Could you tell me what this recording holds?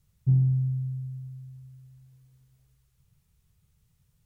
X-Act heavy metal drum kit==========================Drum kit: Tama RockstarSnare: Mapex mapleCymbals: ZildjianAll were recorded in studio with a Sennheiser e835 microphone plugged into a Roland Juno-G synthesizer. Cymbals need some 15kHz EQ increase because of the dynamic microphone's treble roll-off. Each of the Battery's cells can accept stacked multi-samples, and the kit can be played through an electronic drum kit through MIDI.